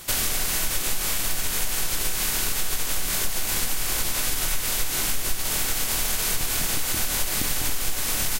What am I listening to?
mac output noise
this is that horrible noise that comes out of the mac headphone jack recorded and amplified.
mac, noise, white, digital, jack